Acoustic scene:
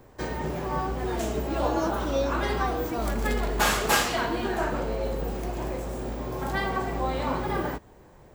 cafe